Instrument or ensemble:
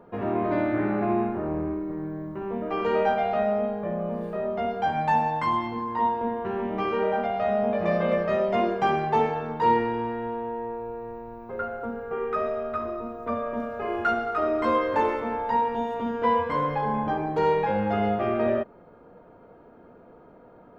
solo piano